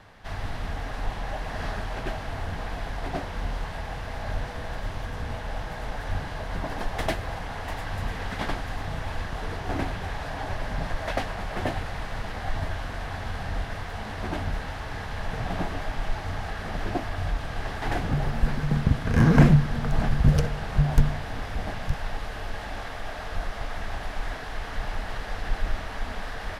inside a train
train, passage, noise, atmosphere, background-sound, background, ambient, field-recording, ambience